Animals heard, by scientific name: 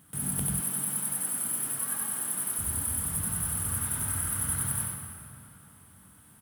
Tettigonia viridissima